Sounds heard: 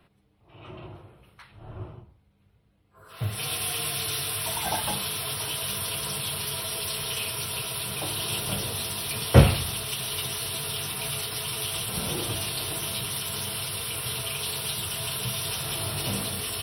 running water, wardrobe drawer open close